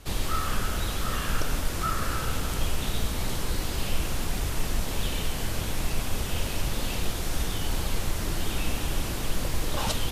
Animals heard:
American Crow, Red-eyed Vireo